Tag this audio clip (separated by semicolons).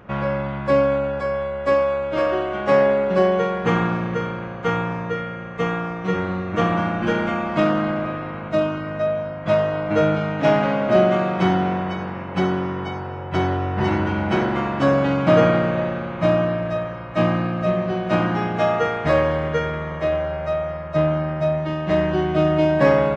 F; heroic; improvised; movie; pentatonic; song; tension; theme